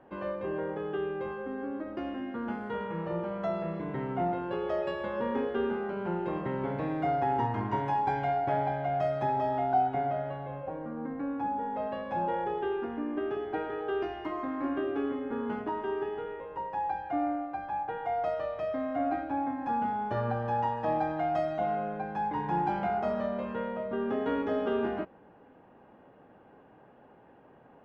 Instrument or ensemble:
solo piano